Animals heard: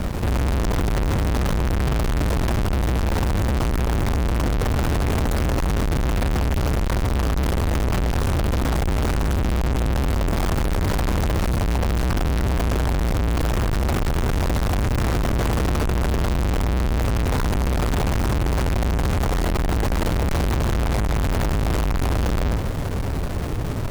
American Crow